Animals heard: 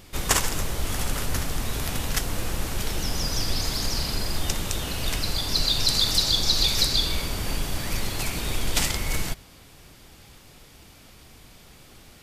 Chestnut-sided Warbler, Dark-eyed Junco, Ovenbird, Rose-breasted Grosbeak, White-throated Sparrow